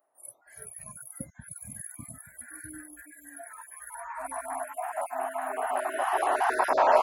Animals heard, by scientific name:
Tettigonia viridissima